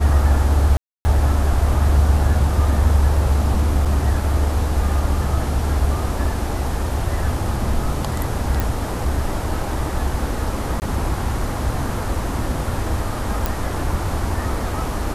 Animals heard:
Canada Goose